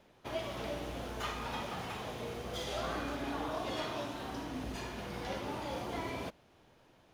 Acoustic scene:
restaurant